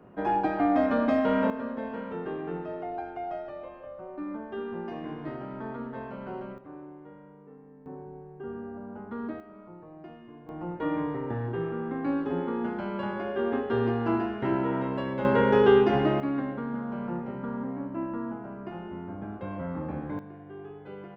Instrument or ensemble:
solo piano